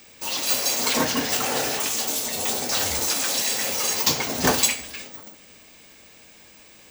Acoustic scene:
kitchen